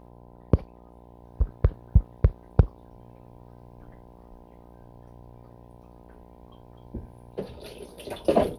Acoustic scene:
kitchen